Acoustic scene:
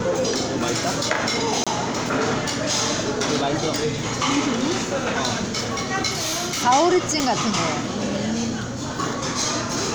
crowded indoor